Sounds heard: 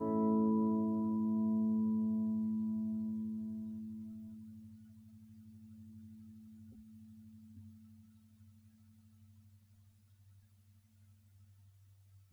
guitar, plucked string instrument, musical instrument, music